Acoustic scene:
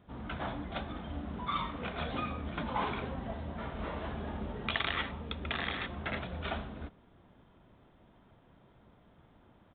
restaurant